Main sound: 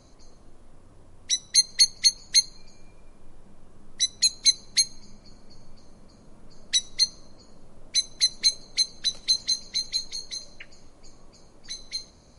bird chirp